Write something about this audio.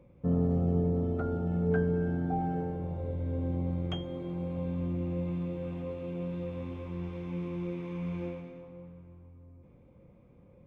BCO - Daylight rising
Piano and choir in an ethereal harmony.